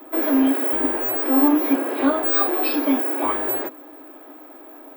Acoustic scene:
bus